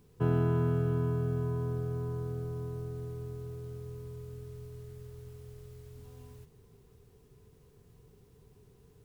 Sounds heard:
acoustic guitar, strum, guitar, plucked string instrument, musical instrument, music